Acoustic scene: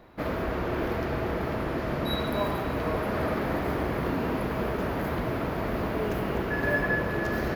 subway station